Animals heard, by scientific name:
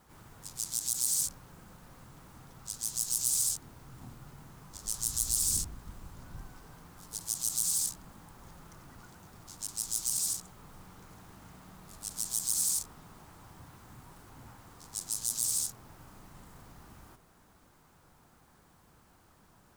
Chorthippus dorsatus